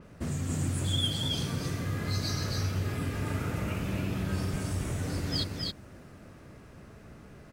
Morning Ambience city
One minute of ambience of a quiet city, some cars, birds and people.
Ambience, Morning, quiet